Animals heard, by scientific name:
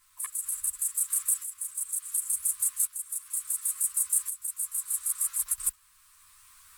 Tettigonia hispanica